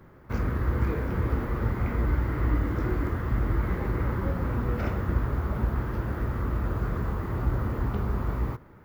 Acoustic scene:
residential area